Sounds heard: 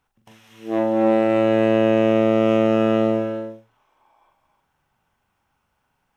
wind instrument and woodwind instrument, musical instrument, music